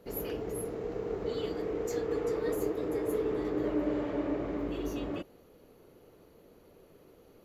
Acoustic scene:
subway